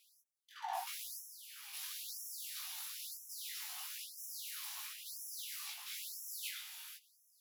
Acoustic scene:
restroom